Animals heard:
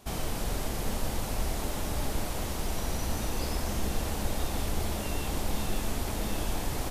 Black-throated Green Warbler, Blue Jay